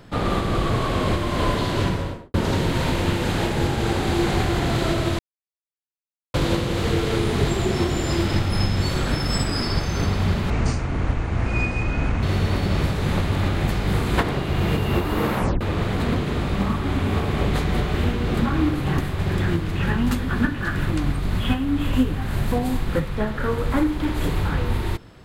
Central Line Ambience
ambiance, ambience, ambient, atmosphere, background-sound, binaural, field-recording, london, soundscape